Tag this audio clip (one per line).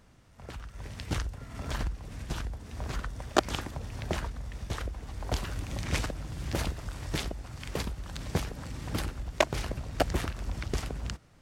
boots
crunch
foley
grass
outdoors
sfx
trail
walk
walkingboots